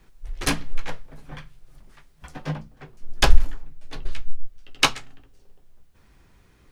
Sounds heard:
slam, door, domestic sounds and home sounds